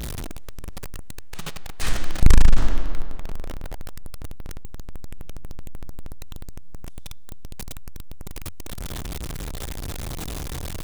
Recorder: Fostex FR-2
Mic(s): 2x Audix SCX-1 O (Omni)
Mic Position(s): about 15cm from L/R walls of a 1.5m wide, but long hallway; 2m away from door; about 1.5m height; 'outside'
Post-processing: None
Free text:
This is a 'blooper' section of the other recordings from the package;
While my colleague and I were recording the door, which is within a hallway of a shared living house, another inhabitant needed to go through;
I cut away the foot steps, but left the closing of the door, which is in fact the sound of two doors (The second is about 10 meters away).
The long hallway has several of these doors, and going through them sequentially sooner or later ends up in two of these automatic doors closing simultaneously.
Also see other recording setups of same door within package.
door, metal